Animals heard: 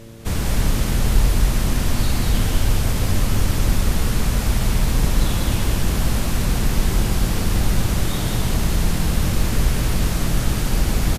Blue-headed Vireo